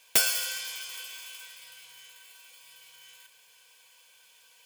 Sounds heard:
hi-hat, cymbal, percussion, musical instrument, music